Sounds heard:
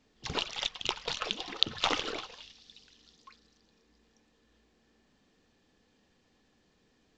splash and splatter, liquid